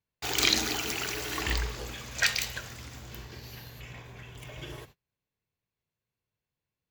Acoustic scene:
restroom